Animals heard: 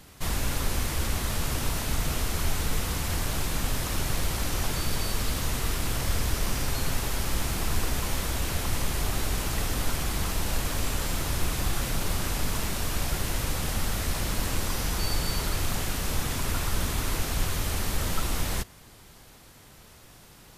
Black-throated Green Warbler